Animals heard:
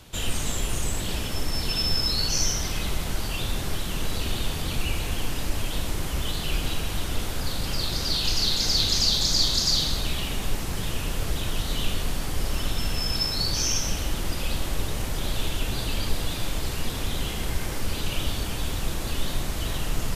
Black-throated Green Warbler, Blackburnian Warbler, Ovenbird, Red-eyed Vireo